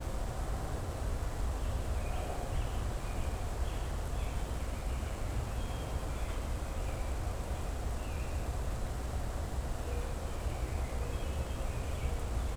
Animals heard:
American Robin